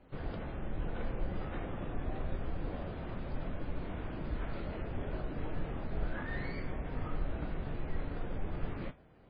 019 denver airport
Walking through the Denver airport, various announcements can be heard.Recorded with Zoom H4 on-board mics.
field-recording, announcement, airport, walking